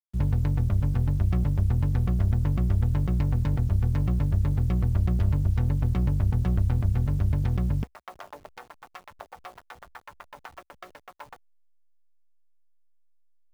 Midi sequence playing through a moog voyager with a couple parameter tweaks throughout clip. Might sound good in a full arrangement.